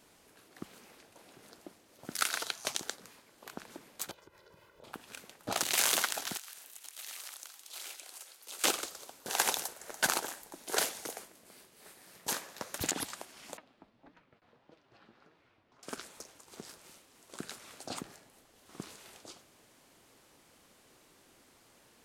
Walking on thin ice
Walking gingerly over thin ice (on big puddle) on hiking trail in LaPine State Park/Oregon. Recorded on Sony NEX-7 mirrorless camera/Feb. 26, 2020.
cracking, crackling, footsteps, ice, winter